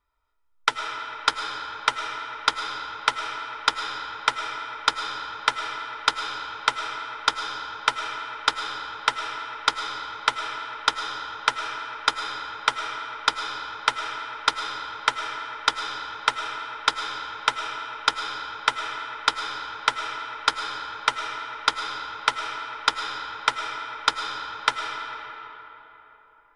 Wittner 100 BPM
Wooden Wittner metronome at 100 BPM, approx 1 minute duration.
tick-tock, 100-bpm, wittner-metronome